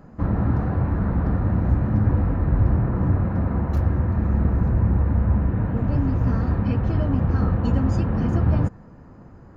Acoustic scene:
car